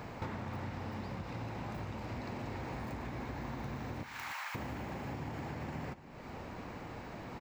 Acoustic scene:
street